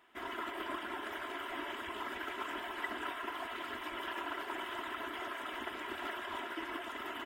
Water Flowing
Water splashing along at a small waterfall in a stream.